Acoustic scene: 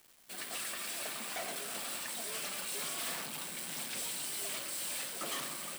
kitchen